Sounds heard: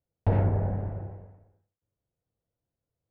drum, percussion, musical instrument, music